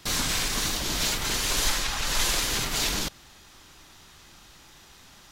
Drag Metal/Wood/Concrete Loop
concrete, drag, loop, metal, wood